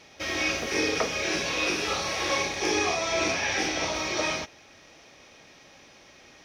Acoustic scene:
restaurant